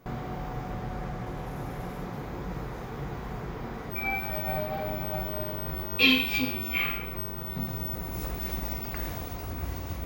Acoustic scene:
elevator